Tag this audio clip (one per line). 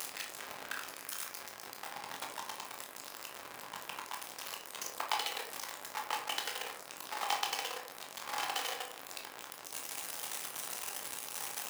shiver
unpleasant
teeth
grinding